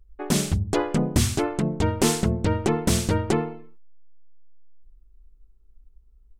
Hmasteraz OCL-01 ObssessiveComplusiveLoopage I
Some weird little loops made in FLS6... Kind of a mix between a simple slowed down dance beat and some odd percussionate sounds.